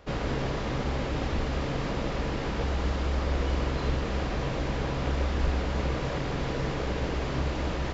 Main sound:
fan